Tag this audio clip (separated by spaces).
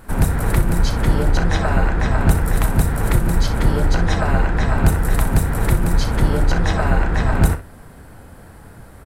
drums rattle chants loop